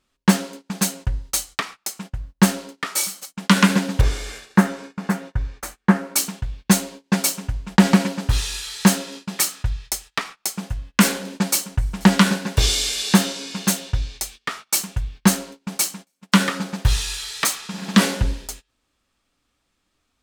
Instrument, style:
drum kit, funk